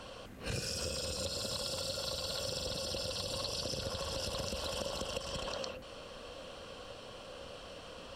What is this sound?
growl beast
fear, growl